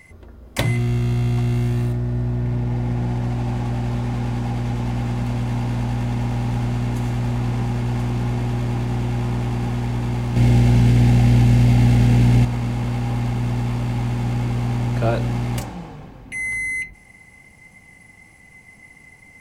recording of a micro-wave